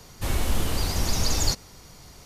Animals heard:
Chestnut-sided Warbler, Red-eyed Vireo